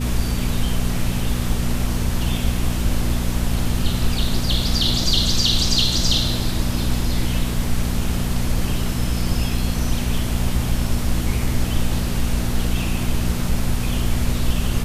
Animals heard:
Black-throated Green Warbler, Ovenbird, Red-eyed Vireo